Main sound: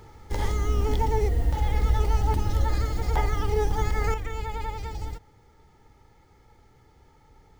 mosquito